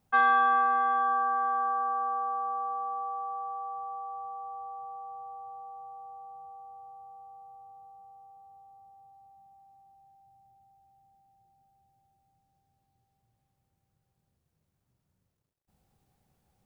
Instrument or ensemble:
tubular bells